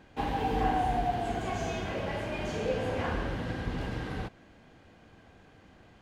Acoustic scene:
subway station